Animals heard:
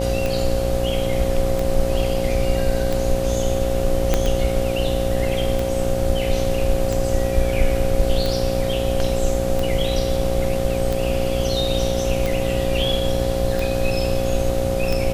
Pine Warbler, Red-eyed Vireo, Scarlet Tanager, Wood Thrush